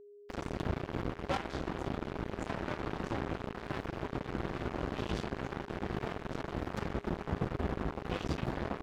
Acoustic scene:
subway